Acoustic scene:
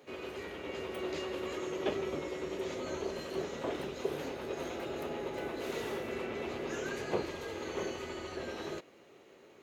bus